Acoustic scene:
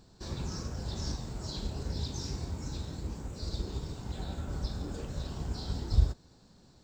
residential area